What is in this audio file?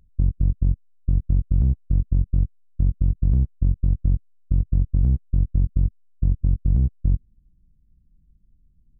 one more bassline